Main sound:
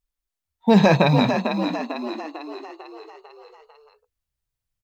laughter